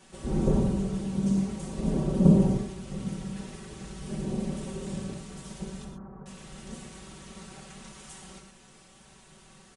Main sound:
rain